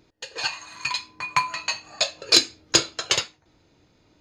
Sonido realizado para el final de la materia Audio 1, creado con foley, editado con reaper y grabado con Lg Magna c90
HouseSounds, Audio1, Reaper